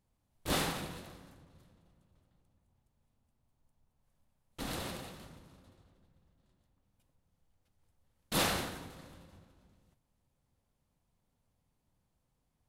Shed Kicking
The sound of me kicking a shed behind our house.
Recorded with the built-in mics on a Zoom-H4N.
bang, metal, loud, kick, shed, zoom-h4n, explosive